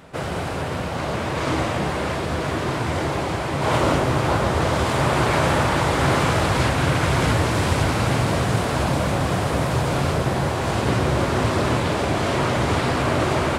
Just a nice gentle wave and water sound clip